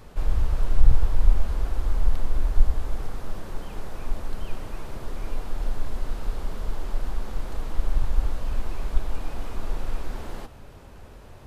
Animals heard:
American Robin